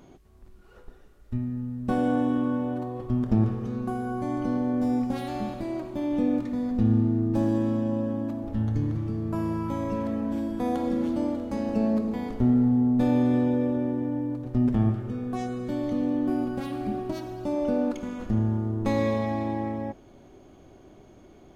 Acoustic guitar in B minor - A major, played by surplus
instrumental, music, guitar, experimental, surplus, cleaner, improvised, acoustic, chords